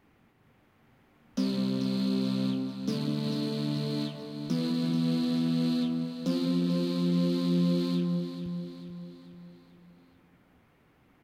Preset do Volca Keys 4
Preset do Volca Keys. Gravado com app audio recorder para smartphone Android.